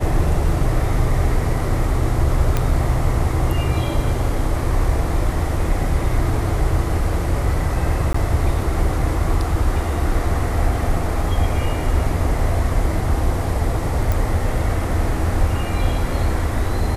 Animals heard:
Wood Thrush